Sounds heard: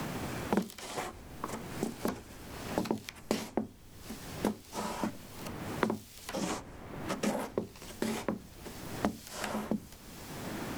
walk and footsteps